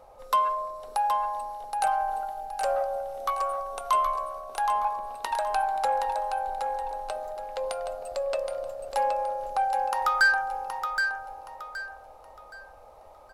Raw audio of a manual mechanical music box with hole-punched sheet music for "Happy Birthday".
An example of how you might credit is by putting this in the description/credits:
The sound was recorded using a "H1 Zoom recorder" on 22nd November 2016.